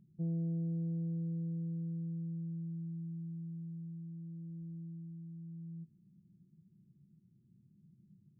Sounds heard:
bass guitar, guitar, plucked string instrument, musical instrument, music